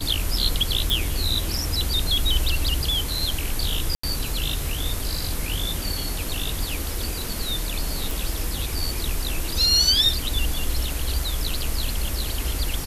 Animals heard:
Eurasian Skylark, Hawaii Amakihi